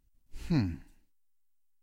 AS076583 Reflection
voice of user AS076583